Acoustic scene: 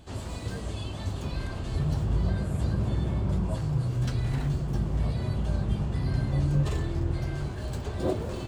bus